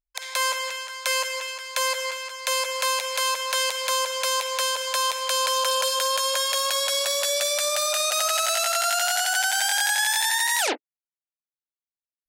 A synth rise perfect for that ultimate dance floor drop
FX, Sample, UK-Hardcore, Hard-Dance, Electric, Electric-Dance-Music, Effect, EDM, Hardstyles, Dane